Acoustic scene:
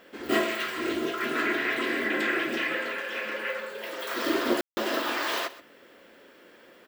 restroom